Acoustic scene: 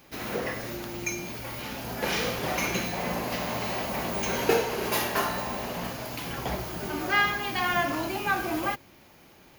cafe